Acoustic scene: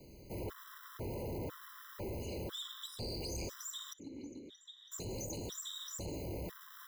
park